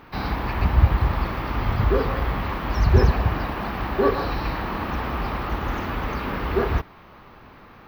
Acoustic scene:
park